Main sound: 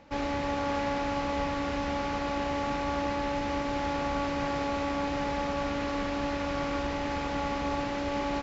fan